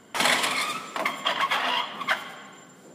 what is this
Metal door opening with a creepy, creaky sound.
mechanical, door, creak